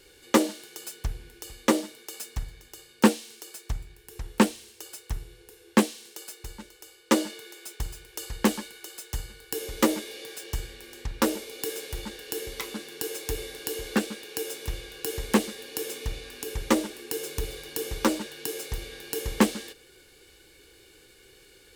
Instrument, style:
drum kit, rock